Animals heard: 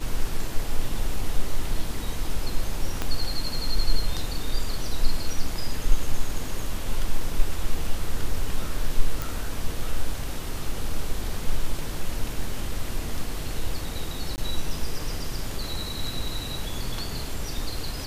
American Crow, Winter Wren